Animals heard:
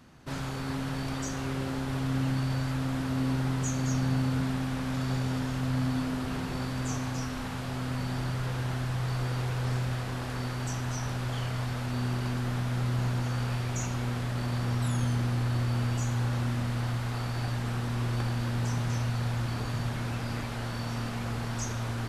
Rufous-capped Warbler